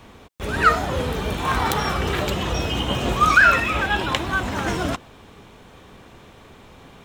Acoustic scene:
park